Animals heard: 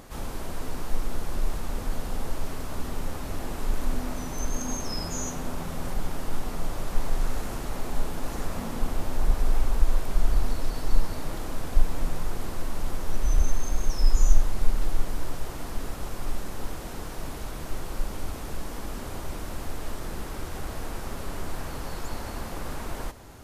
Black-throated Green Warbler, Yellow-rumped Warbler